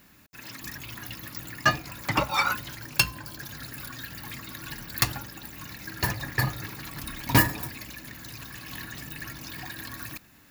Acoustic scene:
kitchen